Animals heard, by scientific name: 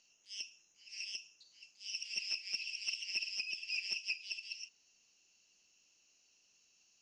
Dendropsophus minutus, Dendropsophus nanus